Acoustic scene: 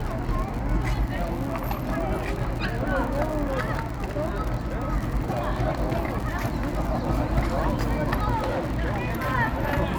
park